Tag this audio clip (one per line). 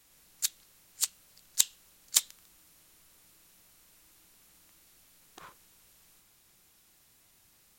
blowing
fire
lighter